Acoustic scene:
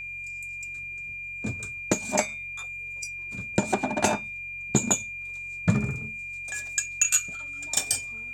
kitchen